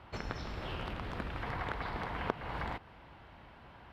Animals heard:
Scarlet Tanager, Winter Wren, Yellow-bellied Sapsucker